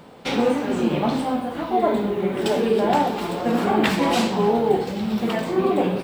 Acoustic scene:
crowded indoor